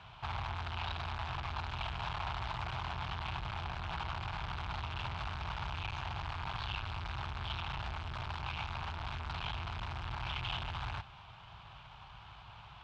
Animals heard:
Red-eyed Vireo